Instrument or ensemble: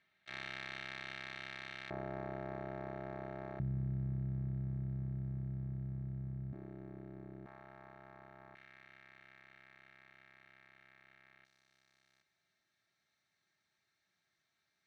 clavisynth